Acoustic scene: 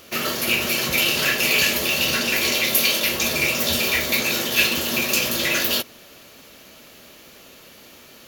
restroom